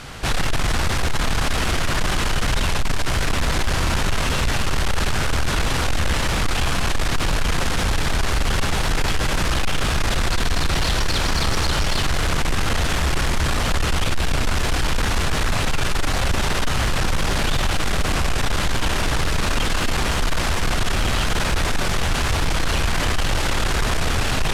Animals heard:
Ovenbird, Red-eyed Vireo